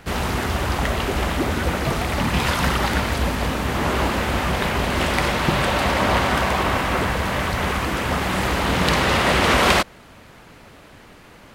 [003] On a path
date: 2011, 30th Dec.
time: 10:45 AM
gear: Zoom H4 + Rycote MINI Windjammer
place: Castellammare del Golfo (Trapani)
description: Environmental Recording of the sea by a small road next to the Castle.
Castellammare-del-golfo, leaves-rustling, nature, sea, Trapani, waves